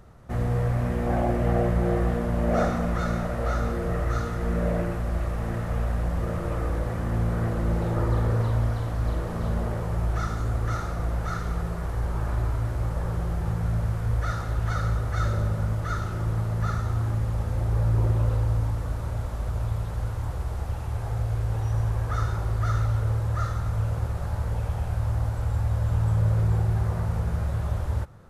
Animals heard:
American Crow, Brown-headed Cowbird, Ovenbird